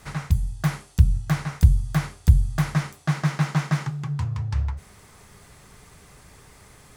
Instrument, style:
drum kit, rock